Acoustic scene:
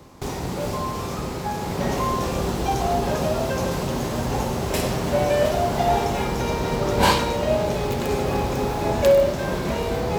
restaurant